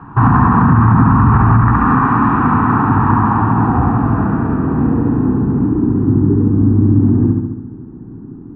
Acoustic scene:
street